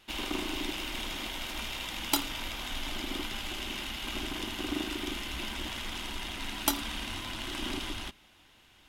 Camera 16mm - Keystone Criterion Deluxe (grave)
Motor da antiga camera 16mm do Zé Pintor rodando. Som captado na casa dele com microfone AKG C568B posicionado no lado que produz um ruído mais grave.
camera, Keystone, 16mm, antiga